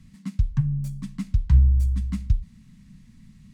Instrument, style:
drum kit, latin